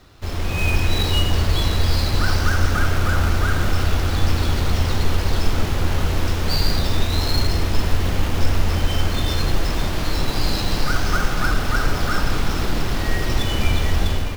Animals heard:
American Crow, Black-throated Blue Warbler, Eastern Wood pewee, Hermit Thrush, Ovenbird